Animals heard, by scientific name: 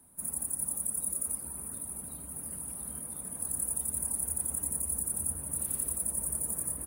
Tettigonia viridissima